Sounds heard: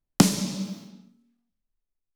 snare drum, drum, percussion, musical instrument, music